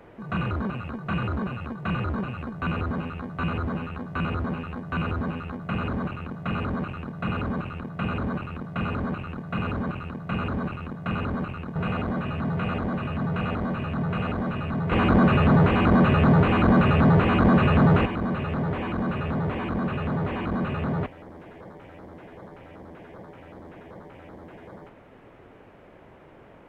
various rhyhms
A rhythmic loop. Different bends are activated on the keyboard in time with the loop.
sk-1, rythmic, drum-machine, circuit-bent, lo-fi, casio